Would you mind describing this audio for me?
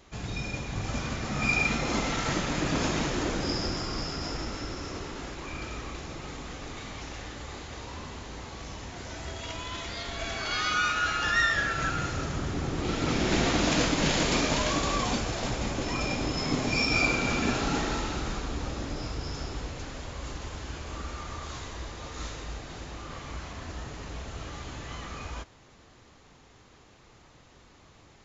cyclone coneyisland
This is a recording of "The Cyclone" wooden rollercoaster at Coney Island, New York.
coney, nyc, new, island, city, york, rollercoaster